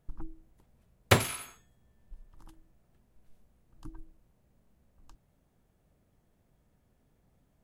Table Slam Open Fist